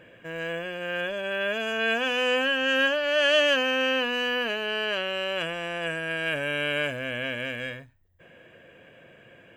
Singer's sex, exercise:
male, scales